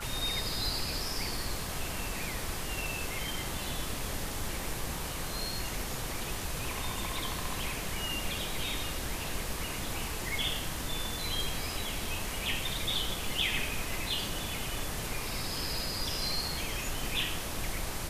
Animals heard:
Hermit Thrush, Orange-crowned Warbler